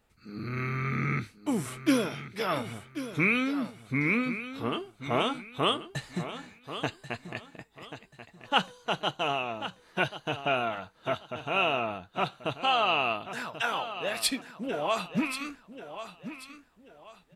VG Voice - Hero
Voice samples for video games I made for a TIGSource game competition using Audacity. They're made to be chopped up and as flexible as possible for a video game.
This one is of a male hero type character. The sample includes no words, just vocalizations like grunts, eating sounds, and hit sounds.
non-verbal, video-game, vocal